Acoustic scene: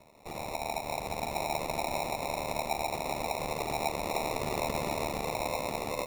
street